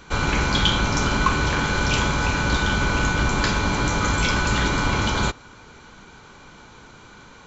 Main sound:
pump